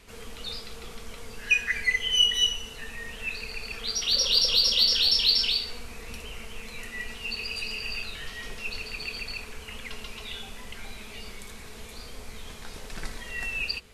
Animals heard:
Apapane, Hawaii Amakihi